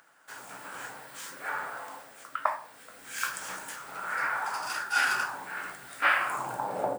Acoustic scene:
elevator